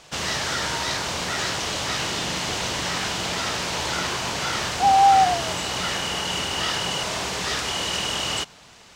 Just a quiet recording of steady, light wind with some birds. There is a highway nearby so you will hear that at some parts also. Hope someone needs this!